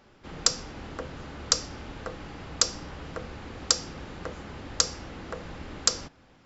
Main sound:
valve